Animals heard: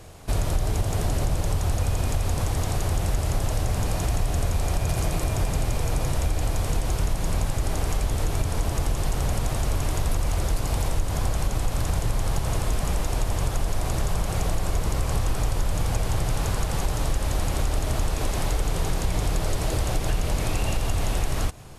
Great Crested Flycatcher